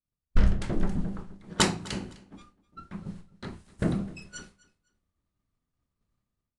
Church Door (Exterior) Throwleigh
Heavy old wooden church door, metal latch. Recorded with Zoom H1.
open, heavy, shut, old, Door